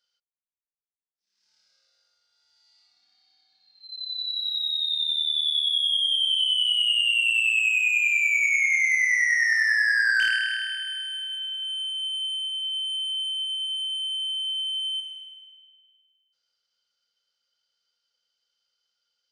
A high-pitched whistle sound that gradually decreases in pitch to simulate an object falling from a great height. At the end, it changes to a noise that could best be described as a "glisten" or some kind of sound from an anime. Created using AniMoog for iOS.